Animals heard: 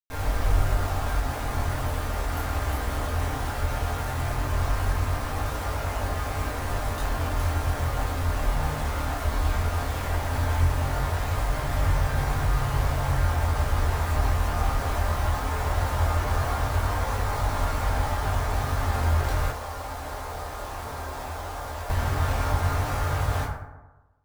Northern Cardinal